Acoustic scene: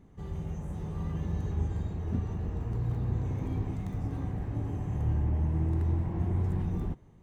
bus